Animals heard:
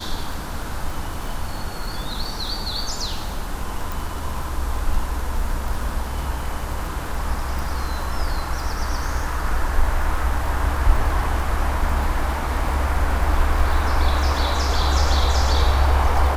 Black-throated Blue Warbler, Black-throated Green Warbler, Blue Jay, Hooded Warbler, Ovenbird